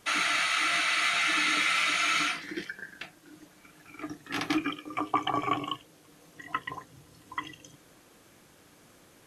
Sink sound record20151219011754
sounds of metal sink. Recorded with Jiayu G4 for my film school projects. Location - Russia.
sink, drain, water